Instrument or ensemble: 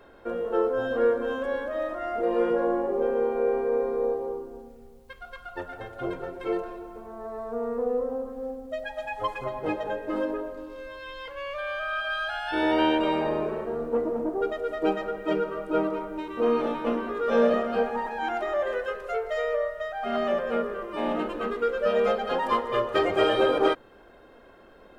wind octet